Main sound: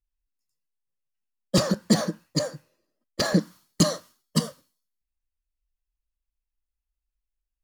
cough